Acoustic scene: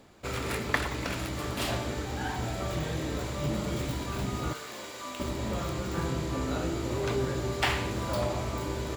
cafe